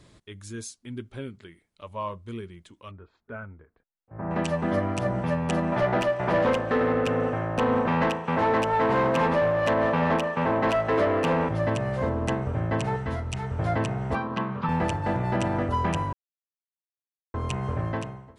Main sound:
speech